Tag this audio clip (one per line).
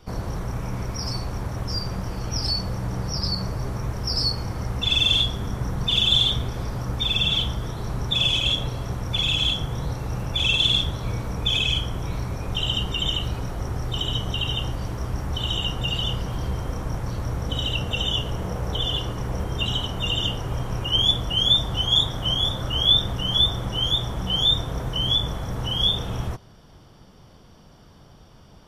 bird
burbank
field-recording
nature
singing